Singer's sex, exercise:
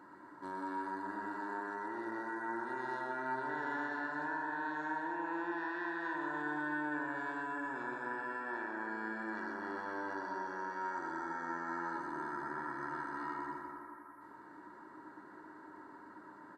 male, scales